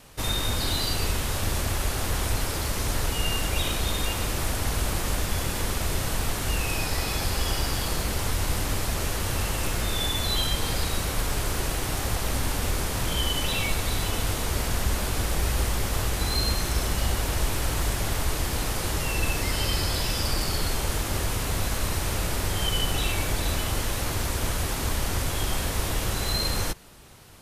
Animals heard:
Hermit Thrush, Orange-crowned Warbler